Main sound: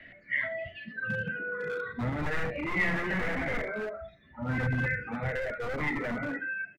sigh